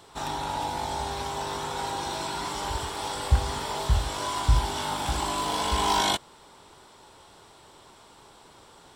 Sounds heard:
coffee machine, footsteps